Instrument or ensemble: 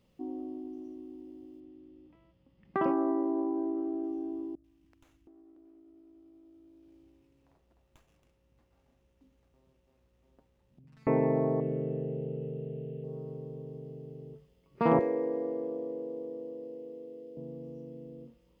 electric guitar